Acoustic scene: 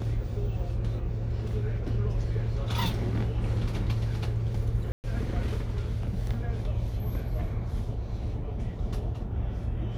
bus